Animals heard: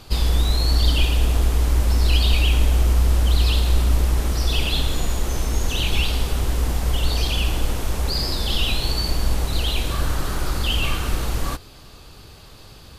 American Robin, Brown Creeper, Eastern Wood pewee, Red-eyed Vireo